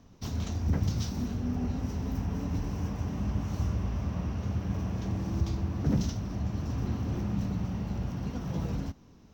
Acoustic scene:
bus